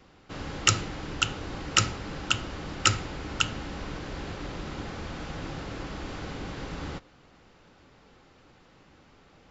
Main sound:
valve